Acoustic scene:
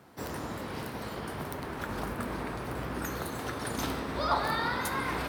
park